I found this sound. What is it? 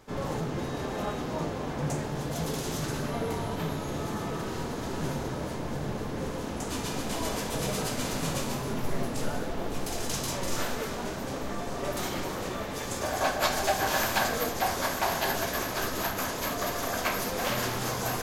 Casino ambiance, Dieppe, France, some discernible english and french 01
Casino ambience, Dieppe, France, some discernible English and French.